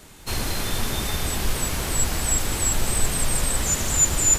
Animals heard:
Golden-crowned Kinglet, Mountain Chickadee